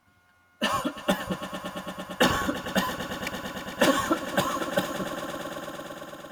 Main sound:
cough